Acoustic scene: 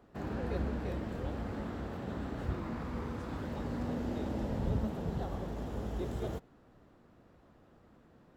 street